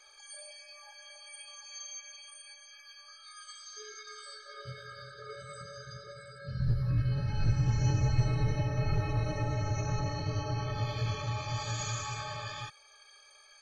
FlutesoftheNetherland 001 hearted
creepy, dark, eerie, mysterious, ominous, scary